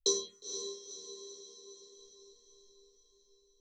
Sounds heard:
cowbell, bell